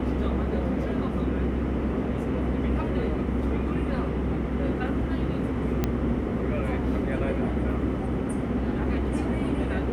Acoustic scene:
subway